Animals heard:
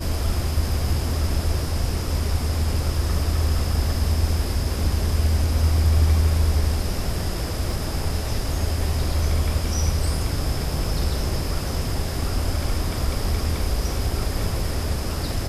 Eastern Kingbird